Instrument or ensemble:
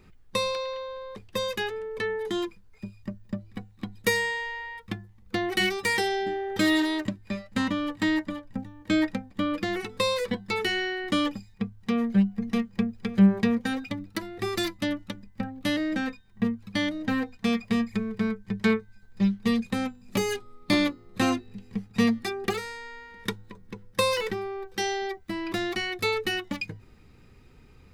acoustic guitar